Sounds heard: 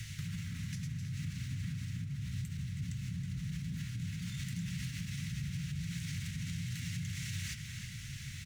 thunder, thunderstorm